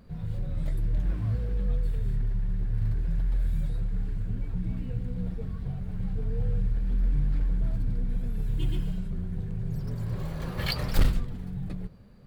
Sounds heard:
vehicle